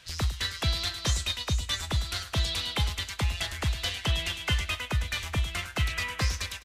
TR LOOP - 0502
goa goa-trance goatrance loop psy psy-trance psytrance trance
loop, trance, psytrance, goatrance, goa-trance, psy-trance